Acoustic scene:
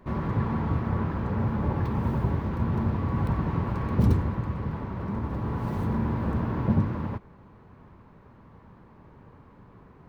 car